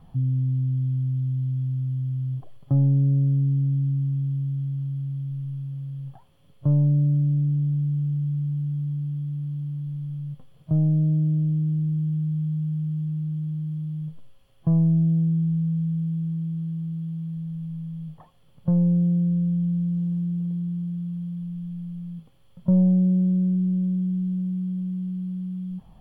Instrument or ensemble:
electric guitar